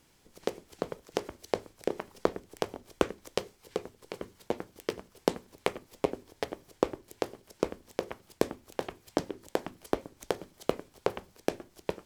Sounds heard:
run